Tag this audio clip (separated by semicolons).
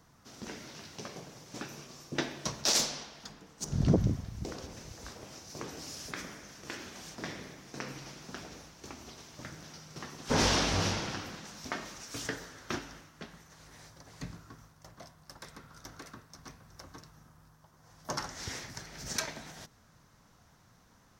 doors; Footsteps; keypad; atmosphere